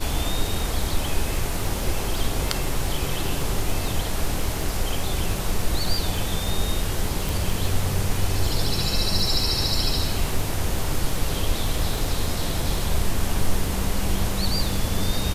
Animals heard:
Blackburnian Warbler, Eastern Wood pewee, Ovenbird, Pine Warbler, Red-breasted Nuthatch, Red-eyed Vireo